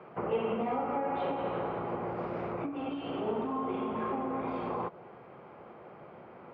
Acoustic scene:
subway station